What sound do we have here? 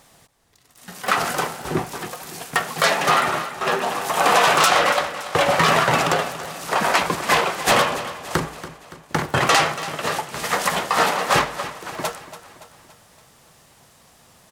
Bag of cans
Me picking up a plastic bag of recycled cans
recycle, can, aluminum, bag, aluminium, Cans, plastic